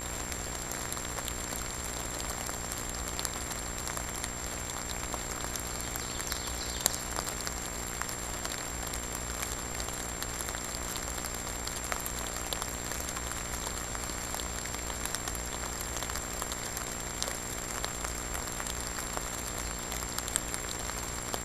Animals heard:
Ovenbird